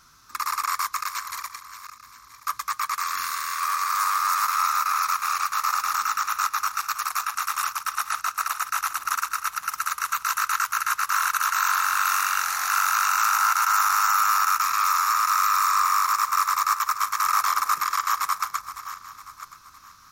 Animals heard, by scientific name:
Magicicada septendecim